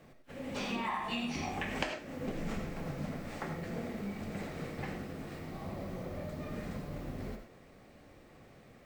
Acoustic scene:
elevator